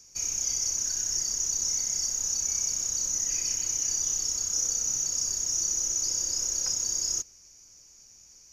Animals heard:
Black-faced Antthrush, Buff-breasted Wren, Gray-fronted Dove, Hauxwell's Thrush, unidentified bird